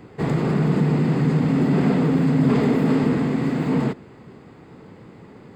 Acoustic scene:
subway